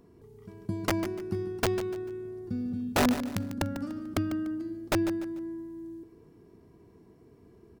Acoustic Guitar (5)
Few sounds and riffs recorded by me on Acoustic guitar
acoustic, guitar